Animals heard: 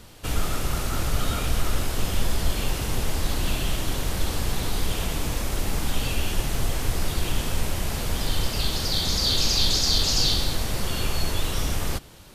American Crow, Black-throated Green Warbler, Ovenbird, Red-eyed Vireo